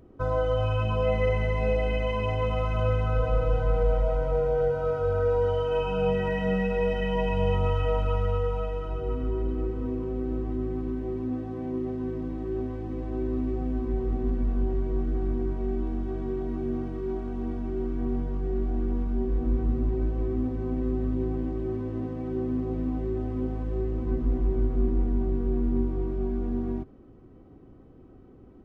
Calm synth music
ambience, atmosphere, Calm, cinematic, electro, electronic, movie, music, sci-fi, synth